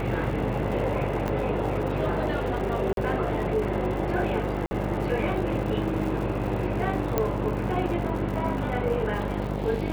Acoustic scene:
subway